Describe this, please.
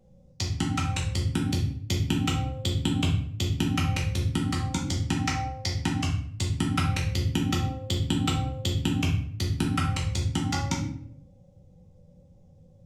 A drum loop from "Solace Within the Cold Steel", written by Eija Risen.